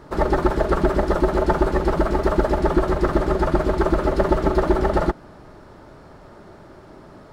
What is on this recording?
Alster Ship
a good old Diesel engine of a good old Alster motor ship
motor, engine